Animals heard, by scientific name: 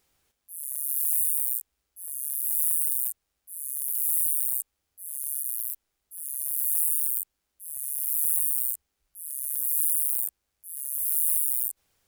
Uromenus rugosicollis